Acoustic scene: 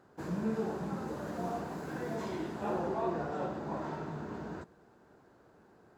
restaurant